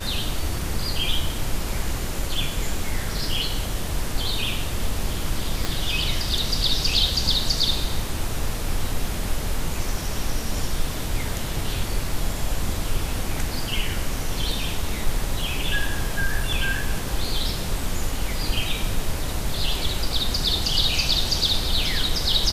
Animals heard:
Black-capped Chickadee, Blue Jay, Ovenbird, Red-eyed Vireo